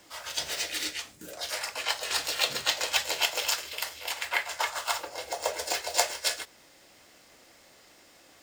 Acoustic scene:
restroom